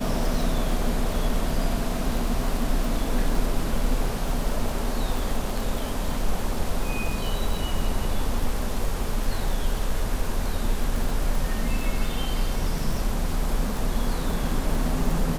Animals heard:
Hermit Thrush, Northern Parula, Red-winged Blackbird